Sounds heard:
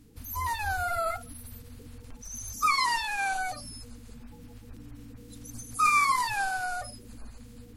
dog, domestic animals and pets, animal